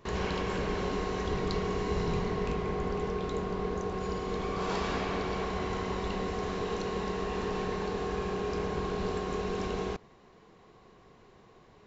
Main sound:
pump